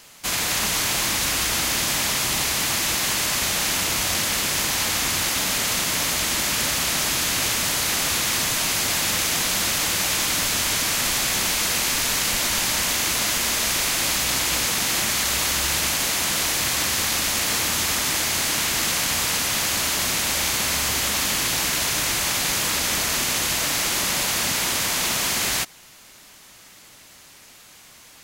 park waterfall tokyo2
A recording of a big waterfall at Sugiyama Park in Nakano, Tokyo.
background, city-park, cityscape, fountain, japan, park, waterfall